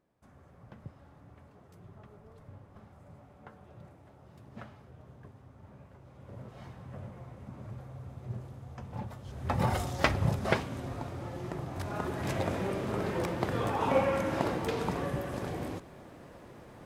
5-1 Street, people
people on the street